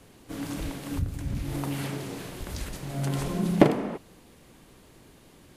130614-exposição joana vasconcelos ajuda 04
walking around at exibithion #4
ajuda, field, joana, lisboa, portugal, recording, vasconcelos